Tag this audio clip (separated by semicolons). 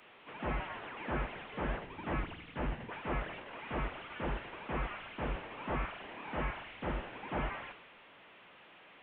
beat; digital; drum; electronic; loop; modular; synth; synthesizer; techno